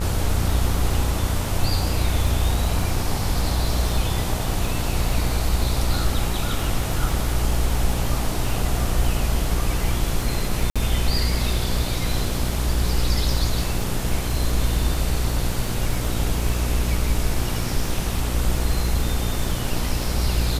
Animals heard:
American Crow, Black-capped Chickadee, Chestnut-sided Warbler, Eastern Wood pewee